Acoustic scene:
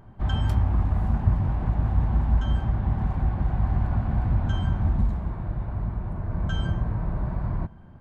car